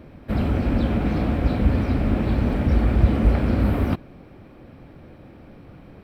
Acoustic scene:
residential area